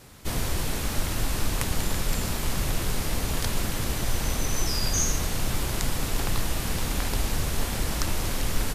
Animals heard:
Black-throated Green Warbler, Golden-crowned Kinglet